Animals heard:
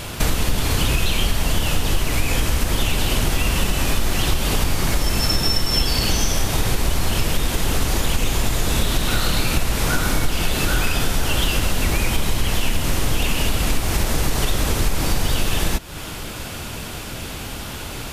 American Crow, Black-throated Blue Warbler, Black-throated Green Warbler, Red-eyed Vireo, Rose-breasted Grosbeak